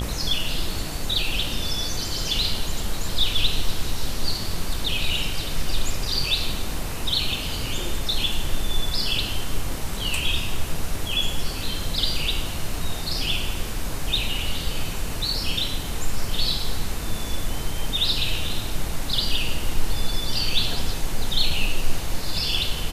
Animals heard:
Black-capped Chickadee, Chestnut-sided Warbler, Ovenbird, Red-eyed Vireo